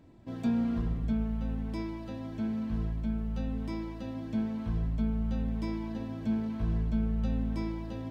The -After Breaking Up on Park Bridge- Theme
When someone breaks up with you - it's a moment you remember. You not only remember what was said but you remember where it was done. This theme reminds me of the "gathering of thoughts" after a breakup atop a park bridge overlooking the park pond.
Recorded with a Yamaha keyboard using Classic Guitar and Audacity.
alone, breakup, depressing, despair, divorce, lost, sad, worthless